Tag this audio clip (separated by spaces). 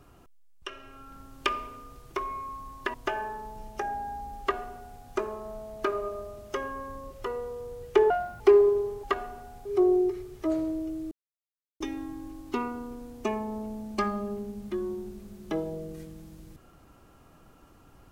ancient Iron